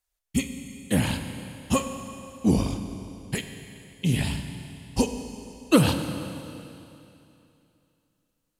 Man Jumping Noises
A man who likes to jump from one cliff to another. Sometimes he falls.
man, voice, rpg, jumping, exhausted, human, male